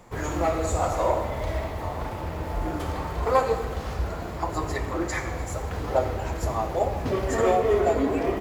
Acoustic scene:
subway station